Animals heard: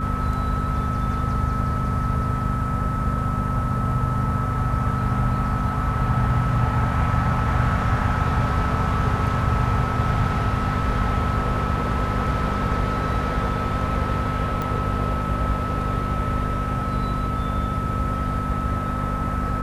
Black-capped Chickadee